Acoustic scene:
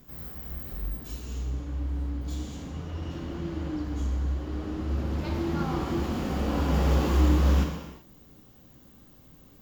street